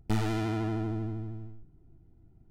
Cartoon, Dizzy 06
Cartoon, Dizzy
This sound can for example be used in cartoons - you name it!
cartoon, character, nostalgia, hit, obstacle, nostalgic